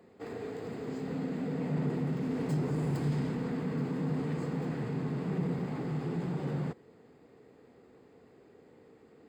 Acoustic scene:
subway